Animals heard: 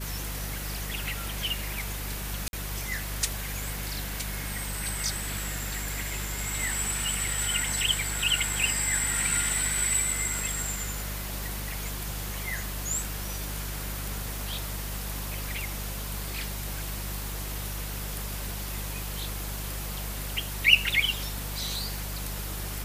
African Black-headed Oriole, Common Bulbul, Meyer's Parrot